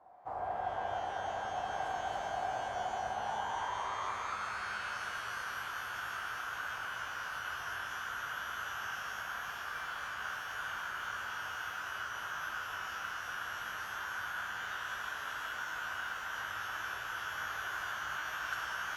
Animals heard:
American Goldfinch, Blue Jay